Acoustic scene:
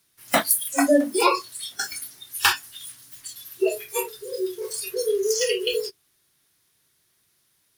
restroom